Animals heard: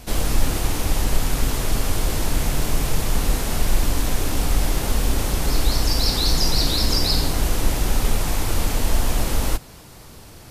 Common Yellowthroat